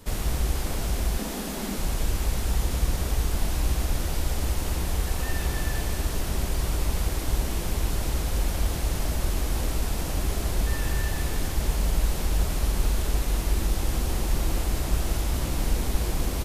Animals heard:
Blue Jay